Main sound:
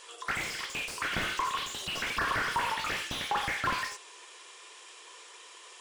drip